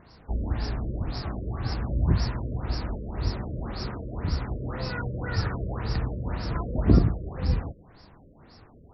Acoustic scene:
street